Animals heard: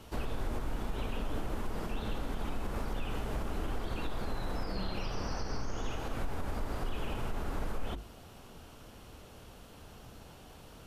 Black-throated Blue Warbler, Red-eyed Vireo